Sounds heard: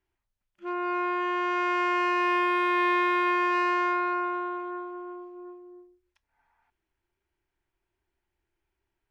wind instrument and woodwind instrument, musical instrument, music